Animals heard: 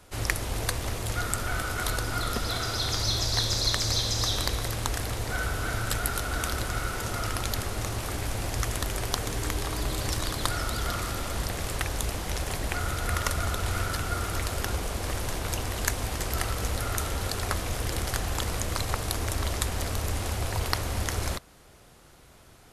American Crow, Common Yellowthroat, Ovenbird